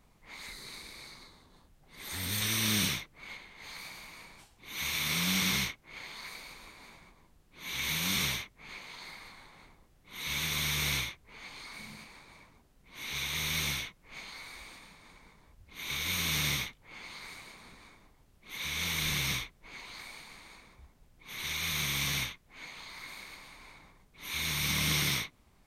The breathing of a sleeping child. Recorded with a zoom h2n in X/Y stereo mode
breathing, child, field-recording, respiration, sleep